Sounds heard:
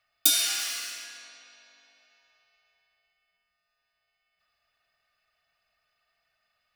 hi-hat, cymbal, percussion, musical instrument, music